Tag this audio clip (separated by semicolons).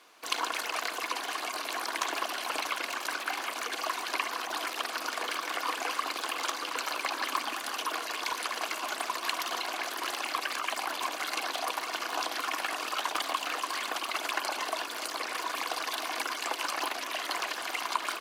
ambient; stream; flowing; forest; flow; relaxing; water; nature; brook; river; field-recording; creek; babbling; trickle; soundscape